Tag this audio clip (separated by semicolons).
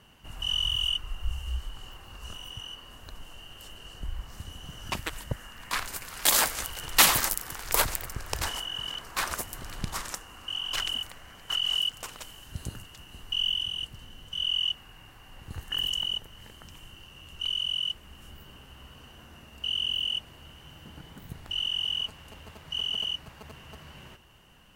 country; cricket; field-recording; italy; night; senigallia; summer; summer-night